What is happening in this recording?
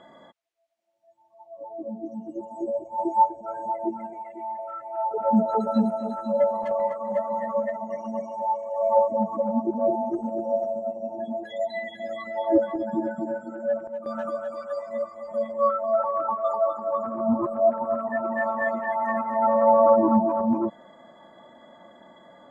Electric guitar with a gliding time stretch.
contraction, dilation, electric, filtering, guitar, heavy, noise, outer, sci-fi, space